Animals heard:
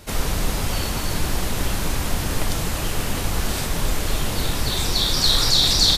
Black-throated Green Warbler, Ovenbird